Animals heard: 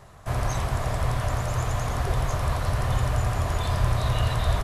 Black-capped Chickadee, Song Sparrow